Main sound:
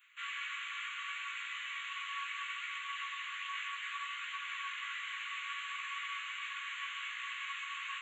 fan